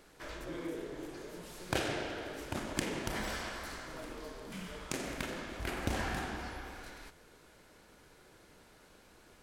XY recording made with Roland R-26 built-in mics in fight-club gym during training.